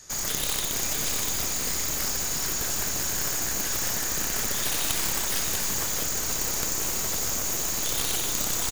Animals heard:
Buff-throated Woodcreeper, Hauxwell's Thrush, Long-winged Antwren, Piratic Flycatcher